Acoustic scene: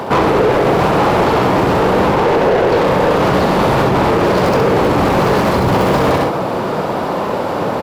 park